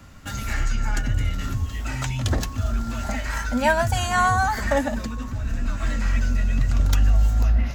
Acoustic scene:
car